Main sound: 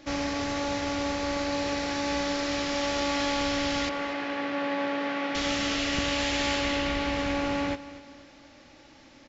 fan